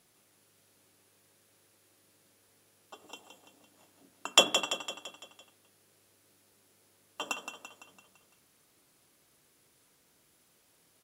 Glass Bottles Foley
A recording of someone moving around a couple of large glass bottles on a shelf. Originally recorded as foley for a film project.
beer, foley, move, against, bottle, shelf, wine, glass